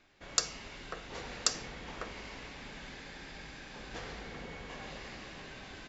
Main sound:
valve